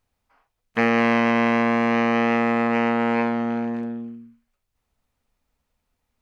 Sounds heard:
wind instrument and woodwind instrument, musical instrument, music